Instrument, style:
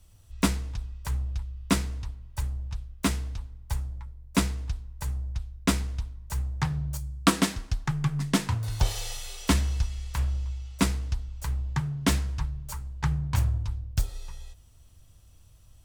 drum kit, rock